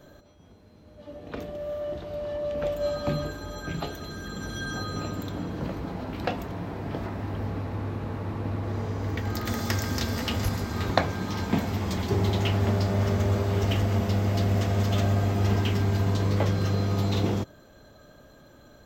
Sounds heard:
footsteps, microwave, phone ringing, running water